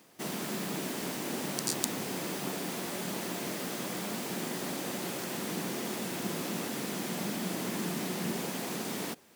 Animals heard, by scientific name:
Chorthippus eisentrauti